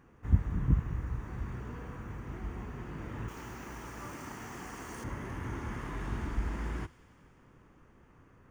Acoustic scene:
street